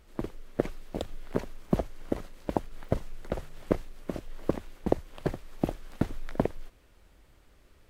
Footsteps Mountain Boots Rock Run Sequence Mono
Footsteps Run on Rock - Mountain Boots.
Gear : Rode NTG4+